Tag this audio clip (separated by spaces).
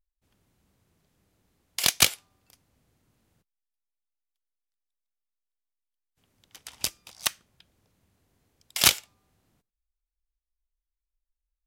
camera film x700 minolta